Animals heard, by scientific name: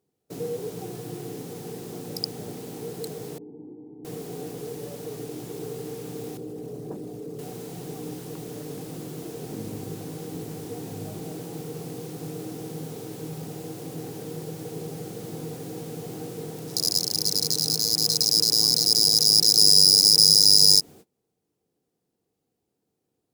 Pteronemobius lineolatus